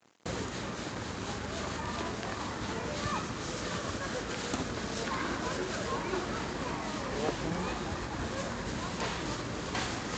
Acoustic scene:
residential area